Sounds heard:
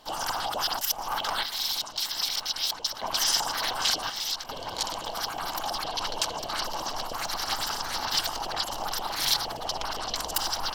liquid